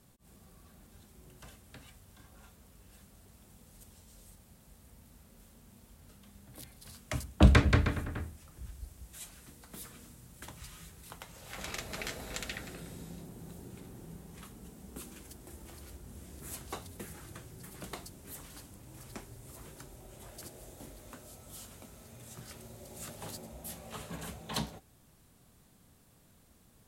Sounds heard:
door open close, footsteps, wardrobe drawer open close, window open close